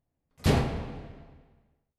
banging on my dryer, with a bit of re verb added